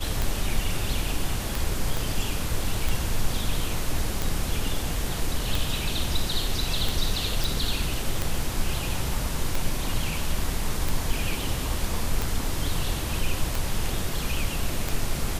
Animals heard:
Ovenbird, Red-eyed Vireo